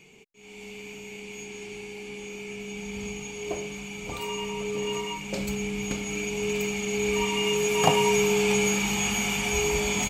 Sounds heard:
footsteps, phone ringing, vacuum cleaner